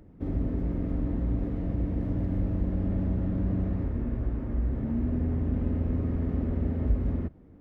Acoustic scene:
car